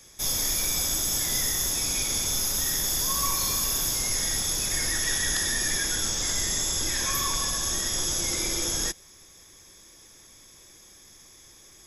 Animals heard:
Amazonian Motmot, Buff-throated Woodcreeper, Collared Forest-Falcon, Hauxwell's Thrush, Long-billed Woodcreeper